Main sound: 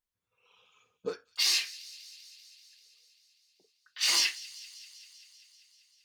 sneeze